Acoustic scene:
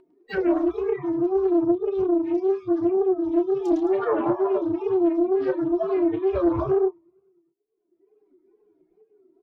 subway